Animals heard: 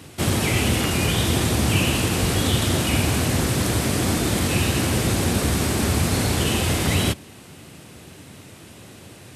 Scarlet Tanager